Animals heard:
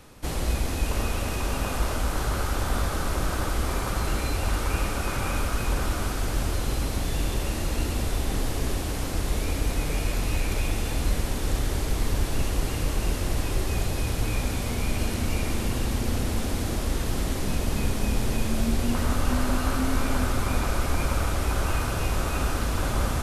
Yellow-bellied Sapsucker